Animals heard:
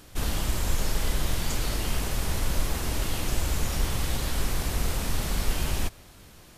Black-capped Chickadee, Red-eyed Vireo